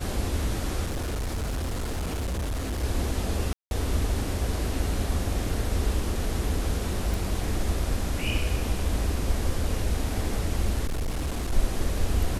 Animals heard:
Great Crested Flycatcher